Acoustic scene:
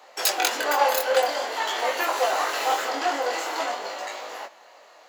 restaurant